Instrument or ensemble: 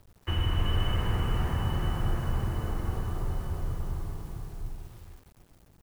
grand piano